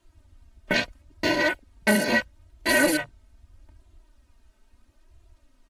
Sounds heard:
fart